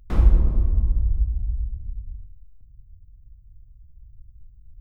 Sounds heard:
boom, explosion